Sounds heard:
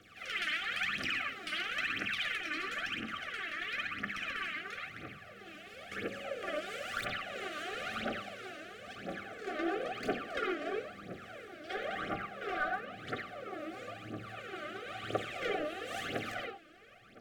keyboard typing, keychain, window open close